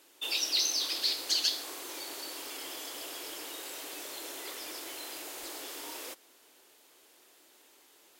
forest birds summer sweden
This is how summer in the middle of sweden sounds like a sunny day.
Recording made in a huge forest far from any civilisation.